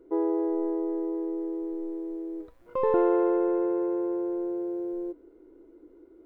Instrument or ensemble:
electric guitar